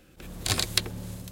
14 Volume up knob
Turning up volume knob
knob, car, Panska, Czech, volume, up